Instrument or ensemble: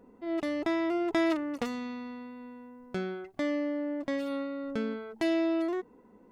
acoustic guitar